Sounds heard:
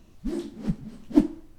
whoosh and swoosh and swish